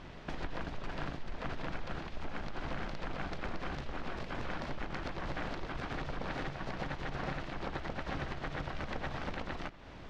You are flying away in a little helicopter! I used this for the end of a little game I made:
flutter, whirl, whirly-bird, propeller, fan, helicopter, pinwheel, wind-mill, whirr, beating, flapping, spin